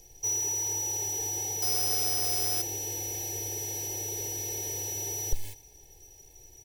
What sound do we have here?
DDRM preset #14 - F9 (125) - vel 90
Single note sampled from a Deckard's Dream DIY analogue synthesizer that I built myself. Deckard's Dream (DDRM) is an 8-voice analogue synthesizer designed by Black Corporation and inspired in the classic Yamaha CS-80. The DDRM (and CS-80) is all about live performance and expressiveness via aftertouch and modulations. Therefore, sampling the notes like I did here does not make much sense and by no means makes justice to the real thing. Nevertheless, I thought it could still be useful and would be nice to share.
Synthesizer: Deckard's Dream (DDRM)
Factory preset #: 14
Note: F9
Midi note: 125
Midi velocity: 90